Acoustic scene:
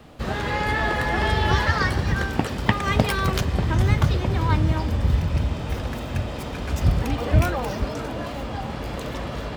residential area